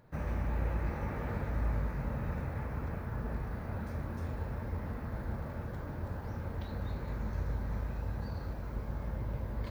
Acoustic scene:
residential area